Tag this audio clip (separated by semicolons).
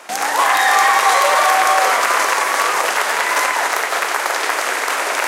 applauding; audience; auditorium; cheering; Clapping; People; show; theatre